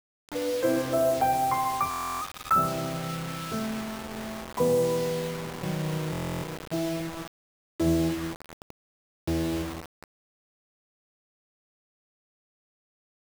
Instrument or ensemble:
solo piano